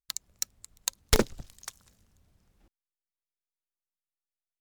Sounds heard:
crack